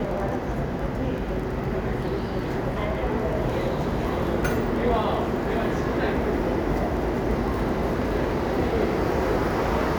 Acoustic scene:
subway station